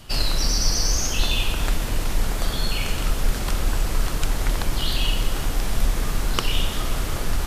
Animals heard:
Black-throated Blue Warbler, Red-eyed Vireo